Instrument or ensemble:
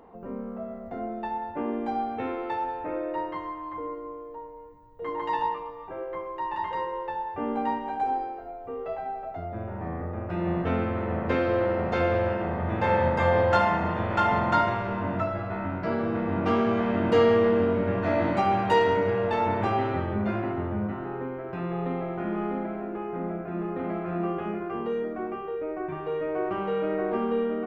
solo piano